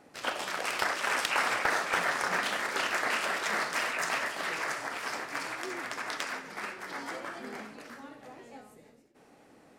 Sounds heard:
applause, human group actions